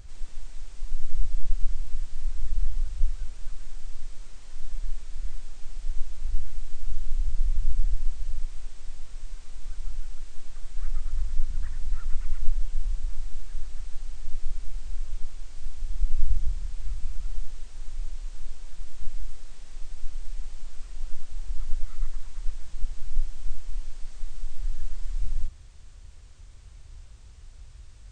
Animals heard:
Band-rumped Storm-Petrel